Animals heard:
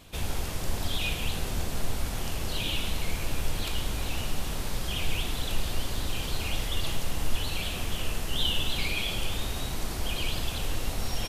Eastern Wood pewee, Red-eyed Vireo